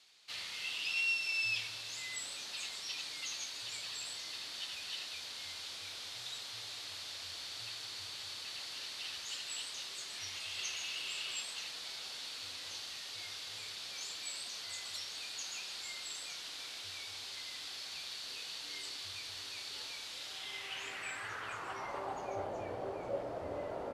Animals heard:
Yellow-headed Caracara